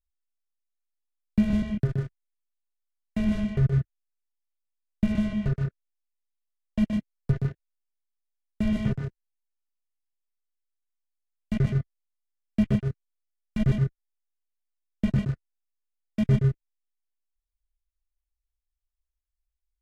Some "access denied" tones generated with NI Massive.